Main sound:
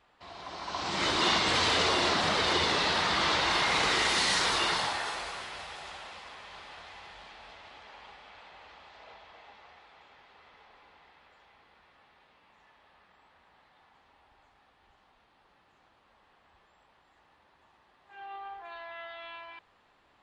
train